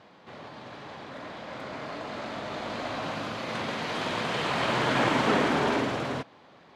BG SaSc Truck Trailer Passes Speed Pass Passing Berlin
Truck Trailer Passes Speed Pass Passing Berlin.
Berlin, Pass, Passes, Passing, Speed, Trailer, Truck